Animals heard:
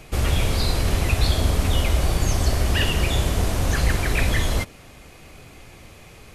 American Robin, Gray Catbird